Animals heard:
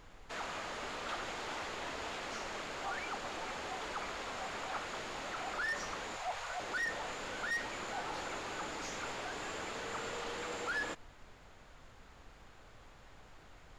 Gray-headed Chachalaca, Rufous-capped Warbler